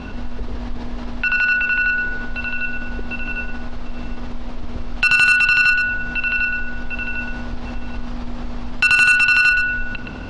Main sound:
alarm